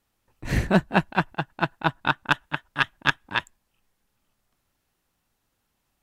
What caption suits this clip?
evil chuckle human laugh
the sound of a villain laughing
human, laugh, evil, laughter